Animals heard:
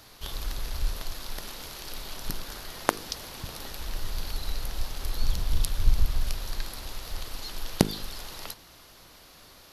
Eurasian Skylark, Hawaii Amakihi